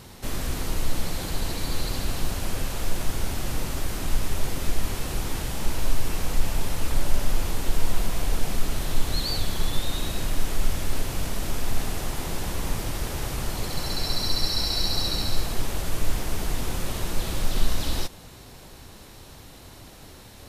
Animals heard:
Eastern Wood pewee, Ovenbird, Pine Warbler